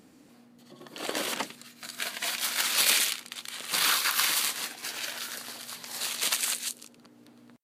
Paper towel crunching
Recorded at a coffee shop in Louisville, CO with an iPhone 5 (as a voice memo), edited in Audacity
towel, crunch, paper, foley